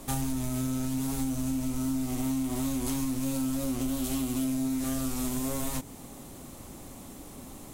Bee Wasp
This sample loops reasonably well and has very little background noise, which is why I created it.
bee, animal, buzzing, hornet, wasp, real-life, insect